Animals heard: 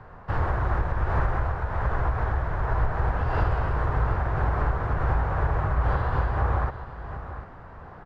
Gray Catbird